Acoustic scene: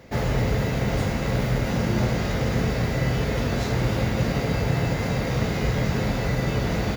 cafe